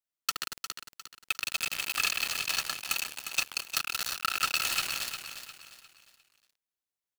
Glass mancala pieces being dropped into a wooden board.
mancala, wood, clatter, glass, game